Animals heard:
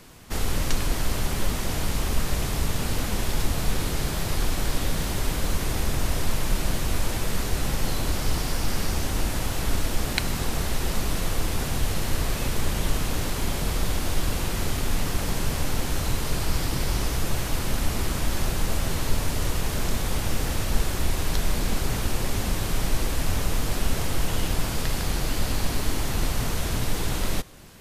Black-throated Blue Warbler